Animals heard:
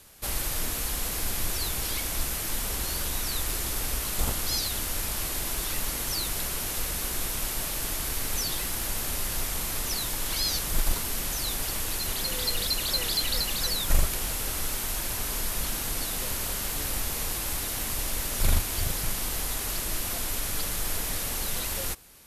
Hawaii Amakihi, House Finch